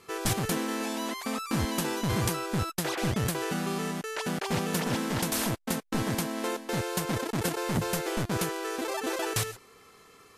Super Power Fighter is an electronica genre music soundtrack included in the same name music single. Music inspiration came from my childhood days played video games such as; nintendo, segar games with my siblings. We would fight king or queen in each battle of the game. I believed each player wish to possess super power in order to win each battle and be rewarded fir their efforts.
bedroom, composedmusic, eastcore, easylistening, electric, electro, electronic, electronica, enthusiastic, excited, exciting, experimental, hardcore, home-recording, inspirational, instrumental, instrumentals, kid-friendly, motivation, motivational, original, recording, soundtrack, soundtracks, studio